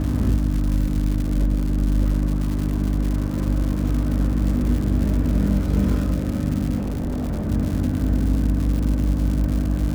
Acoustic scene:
bus